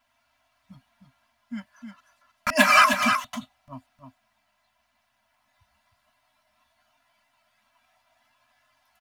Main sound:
sneeze